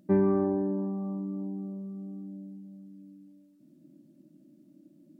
G2 thin strs
Standard open G chord except the E (1st) string which has the 3rd fret held; but the only strings played are the E (1st), B (2nd), and G (3rd). Up strum. If any of these samples have any errors or faults, please tell me.
clean, guitar, nylon-guitar, open-chords